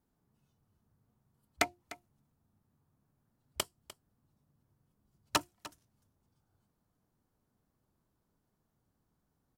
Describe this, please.
Sticks Hitting sticks
sticks hitting each other for dull wood sounds
smack, crack, hit, Sticks, together, stick, wood